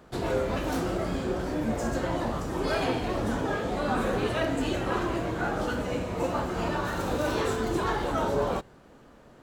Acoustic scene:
crowded indoor